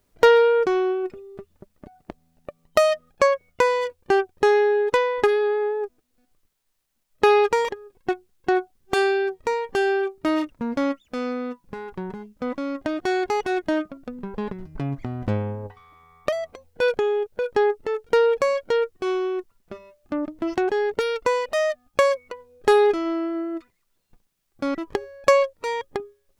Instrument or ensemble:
acoustic guitar